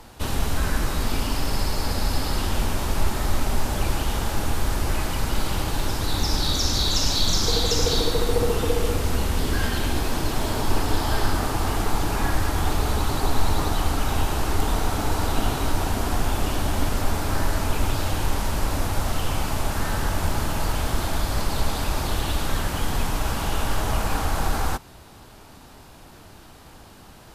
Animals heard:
American Crow, Common Yellowthroat, Ovenbird, Pileated Woodpecker, Pine Warbler, Red-eyed Vireo